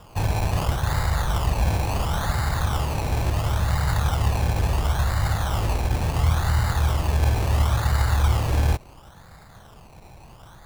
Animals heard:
Eastern Towhee